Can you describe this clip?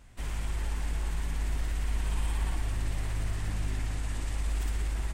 squeaky auto-rotating fan
Auto-rotating creaky fan.
Recorded by Sony Xperia C5305.
fan, ventilation, creaking, low, blowing, air